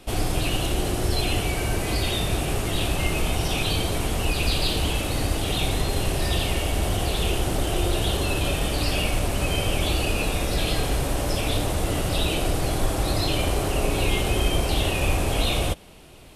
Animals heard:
Red-eyed Vireo, Wood Thrush